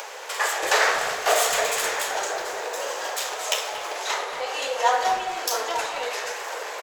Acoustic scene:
crowded indoor